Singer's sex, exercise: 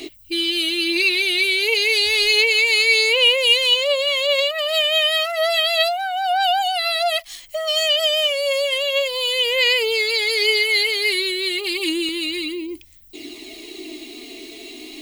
female, scales